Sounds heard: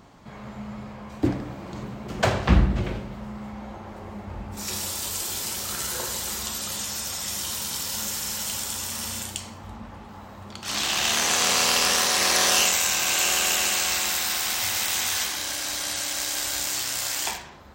running water, wardrobe drawer open close